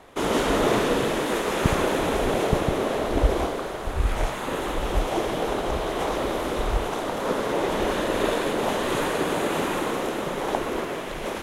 breaking waves
Waves breaking on shore. Southern France, near Palavas-les-Flots, 2006.
ambient, shore, water, waves